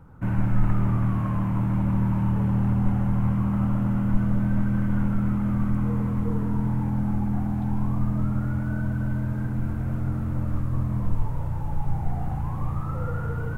Dog howling to the sound of a siren